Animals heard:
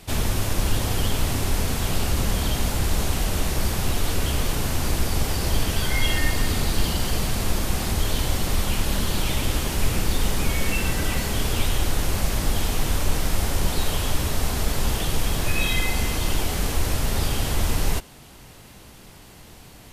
Pine Warbler, Red-eyed Vireo, Scarlet Tanager, Wood Thrush, Yellow-rumped Warbler